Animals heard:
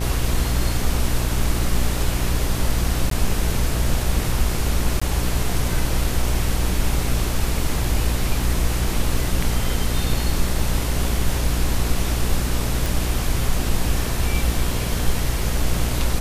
Black-throated Green Warbler, Hermit Thrush